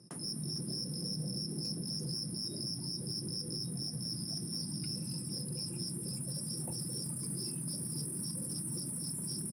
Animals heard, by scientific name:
Eumodicogryllus bordigalensis